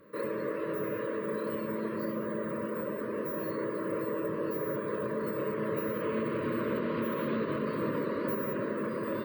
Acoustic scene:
bus